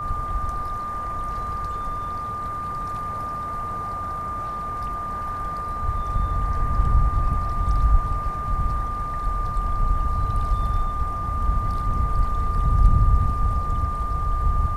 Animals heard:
Black-capped Chickadee, White-breasted Nuthatch